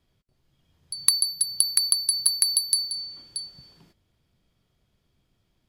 Large Glass Bell
A beautiful Glass Bell
Beautiful, Glass